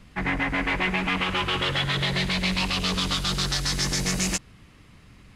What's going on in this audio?
Futuristic Suspense
Futuristic sounding build up with lots of distortion and then quiet.